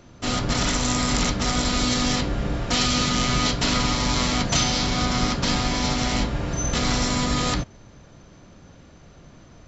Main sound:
slide rail